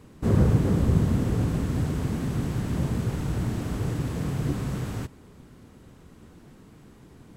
Large explosion - dynamite during a fiesta in the Sacred Valley, Cuzco, Peru. Long natural mountain echo.Recorded with a Canon s21s.